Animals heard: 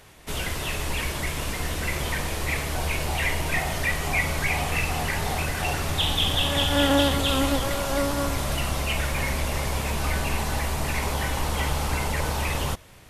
Yellow-whiskered Greenbul